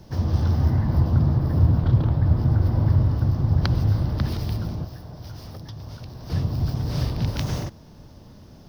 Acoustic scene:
car